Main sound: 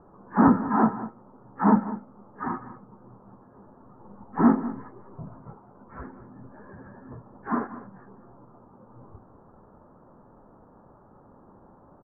sniff